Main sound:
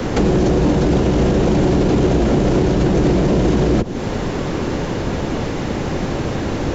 valve